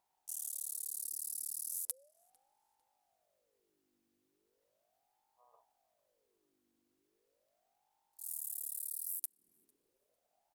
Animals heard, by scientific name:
Acrometopa macropoda